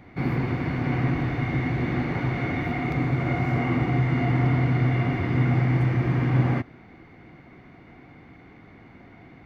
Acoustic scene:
subway